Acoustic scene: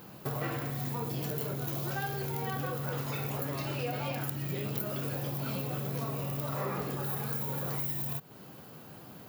restaurant